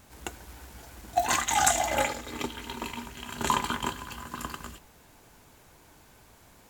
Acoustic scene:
kitchen